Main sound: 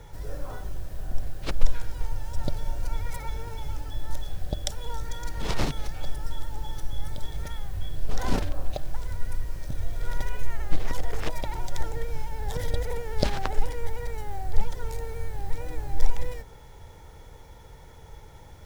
mosquito